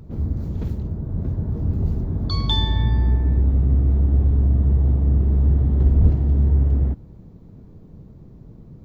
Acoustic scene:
car